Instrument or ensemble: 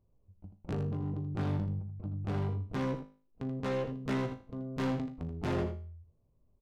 acoustic guitar